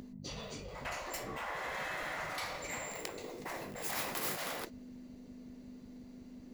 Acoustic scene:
elevator